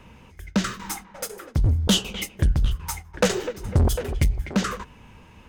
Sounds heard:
drum kit, percussion, musical instrument, music